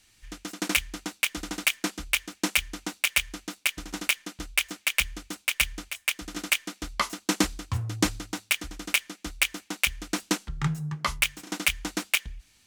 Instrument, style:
drum kit, neworleans